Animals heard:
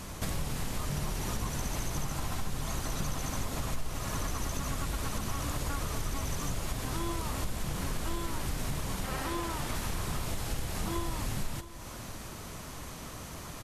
Egyptian Goose